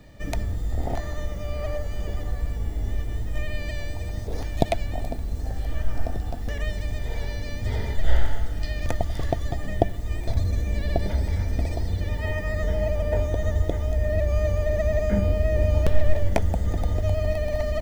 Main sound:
mosquito